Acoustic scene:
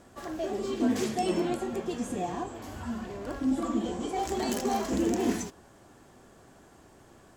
crowded indoor